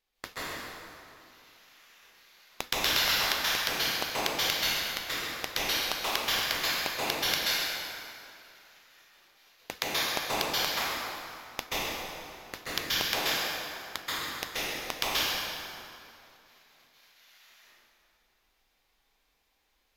While fooling around with the Beat Repeat plugin in Ableton one day, I noticed it would do this cool rhythmic decrescendo whenever I would hit "Repeat".
But not when I would export! So I just kept messing around with a simple hi-hat loop with Audacity running in the background.
I've cut down and sampled this recording many times, think it's time I let it go to see what the Internet can do with it ;)